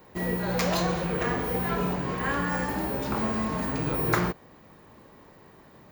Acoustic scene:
cafe